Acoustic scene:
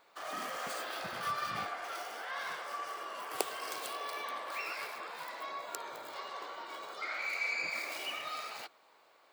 residential area